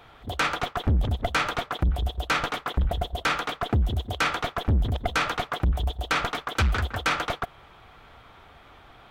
abstract-electrofunkbreakbeats 126bpm-directorscut
this pack contain some electrofunk breakbeats sequenced with various drum machines, further processing in editor, tempo (labeled with the file-name) range from 70 to 178 bpm. (acidized wave files)
abstract, beat, breakbeats, club, dance, distorsion, dj, drum, drum-machine, effect, electro, elektro, filter, funk, hard, heavy, house, loop, percussion, phat, processing, producer, reverb, rhytyhm, soundesign, techno